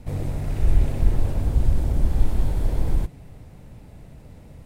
Farther back on the beach facing south recorded with laptop and USB microphone.